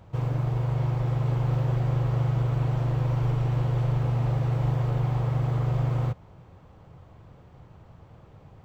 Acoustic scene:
elevator